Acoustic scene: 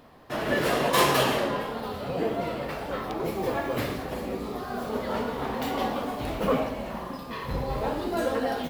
crowded indoor